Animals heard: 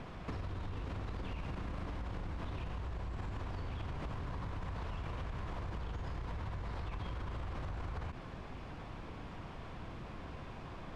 Red-eyed Vireo